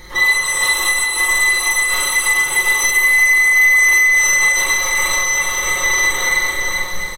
violin arco non vib B5
violin arco non vibrato
arco, non, vibrato, violin